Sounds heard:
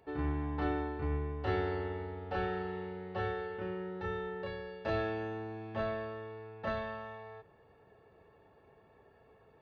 piano, keyboard (musical), musical instrument, music